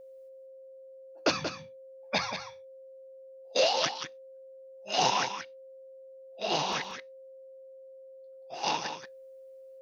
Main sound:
throat clearing